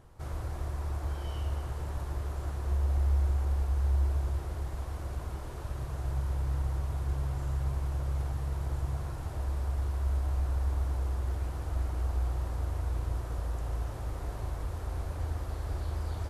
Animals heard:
Blue Jay, Ovenbird